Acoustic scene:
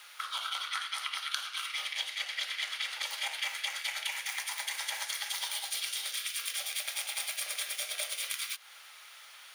restroom